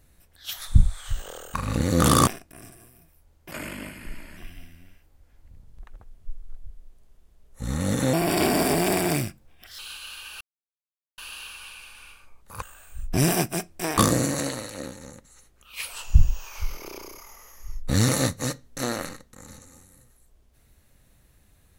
Exaggerated snoring sleeping sound. Recorded with H4 on board microphone.
silly, human, voice